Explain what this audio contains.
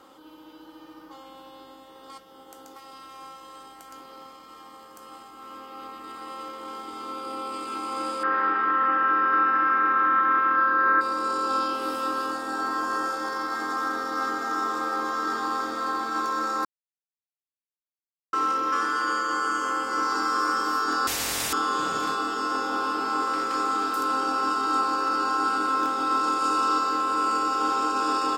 Sirens sound
The sirens of the in the port of Geneva to announce the raising of the last part of the span of the new bridge Ponte Morondi 28 of April 2020
siren, civil, warning